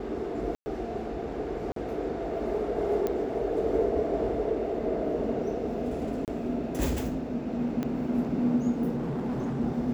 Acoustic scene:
subway